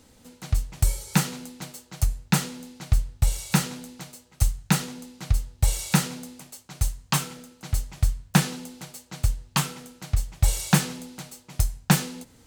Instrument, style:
drum kit, funk